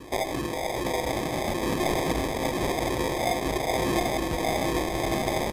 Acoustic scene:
park